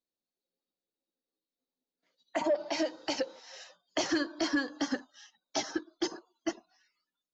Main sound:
cough